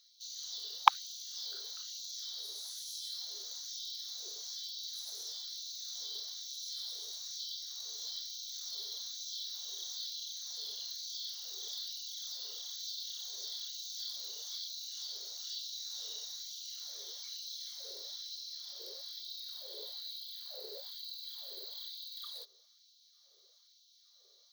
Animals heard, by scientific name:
Neotibicen winnemanna